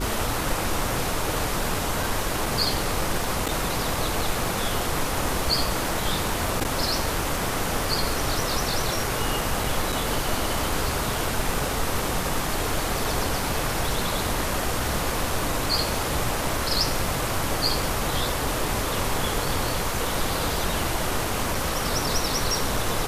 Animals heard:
Dusky Flycatcher, Fox Sparrow, MacGillivray's Warbler, White-crowned Sparrow